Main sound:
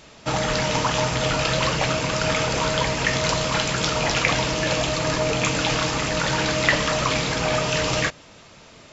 pump